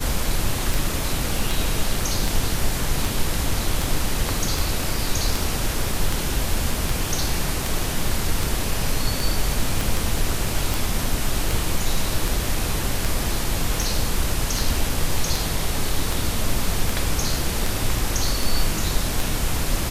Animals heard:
Black-throated Green Warbler, Least Flycatcher